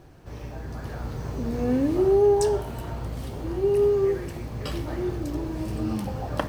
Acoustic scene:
restaurant